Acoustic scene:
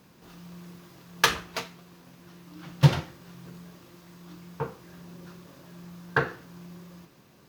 kitchen